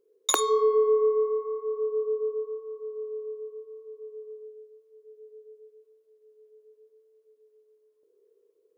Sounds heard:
chink and clink, glass